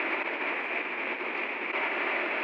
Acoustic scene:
street